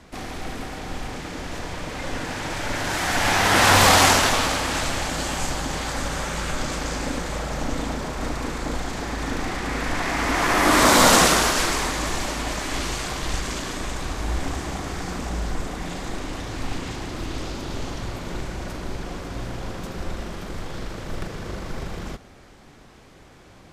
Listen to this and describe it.
Cars on street
ambience, car, cars, city, street, transport